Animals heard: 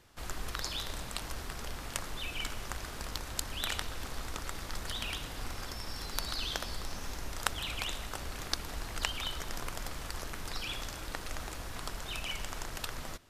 Black-throated Blue Warbler, Black-throated Green Warbler, Red-eyed Vireo